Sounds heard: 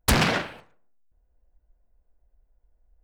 gunshot and gunfire, explosion